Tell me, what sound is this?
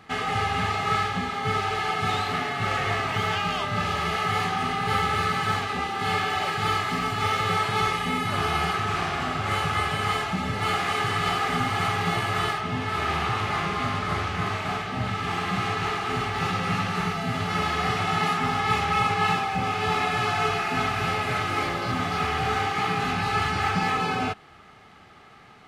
huelga banco de chile 04 - a punto de marchar con batucadas y sirenas
vuvuzelas in crecendo
sirenas de megáfono
pitos
batucada
animador avisa el comienzo de la marcha
se tapa en vuvuzelas
banco, crowd, huelga, people, protesta, santiago, sirenas